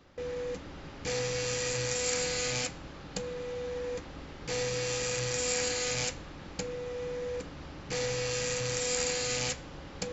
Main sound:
slide rail